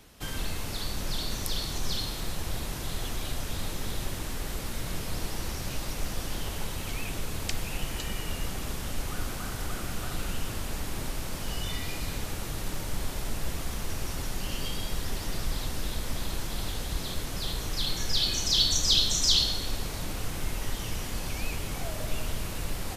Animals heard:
American Crow, Chestnut-sided Warbler, Ovenbird, Scarlet Tanager, Wood Thrush, Yellow-billed Cuckoo